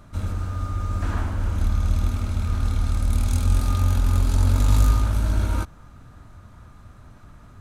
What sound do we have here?
softer construction sounds and ambient construction site sound
construction, machinery, machine, industrial, mechanical